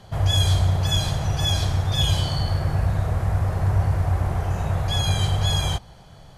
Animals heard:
Blue Jay, Wood Thrush